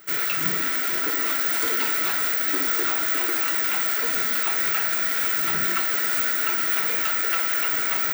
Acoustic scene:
restroom